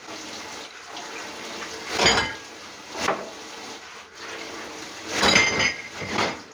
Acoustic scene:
kitchen